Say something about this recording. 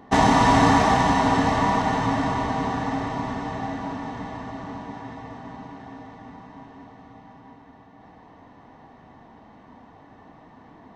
multi echo 4
a dark, distorted and echoed percussion sound